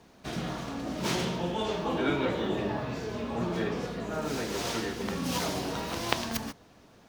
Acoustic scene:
crowded indoor